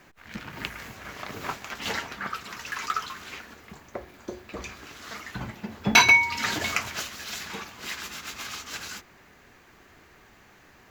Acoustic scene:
kitchen